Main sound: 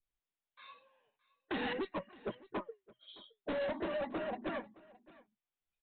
cough